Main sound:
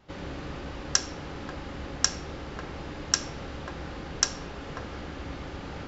valve